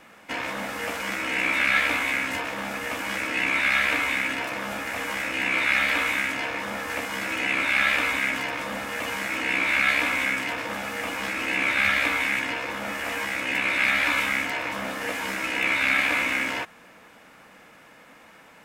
Concrete mixer Front
Concrete mixer, running outside, recorder with a Zoom H2n, Front
concrete, front, mixer, surround